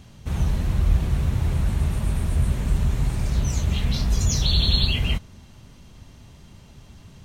Birds Sunrise Portete Beach
Recording of birds singing at sunrise in Portete Beach - Ecuador - South America.
16 bits
ambiance, ambient, america, beach, birds, ecuador, fie, field-recording, nature, portete, south, sunrise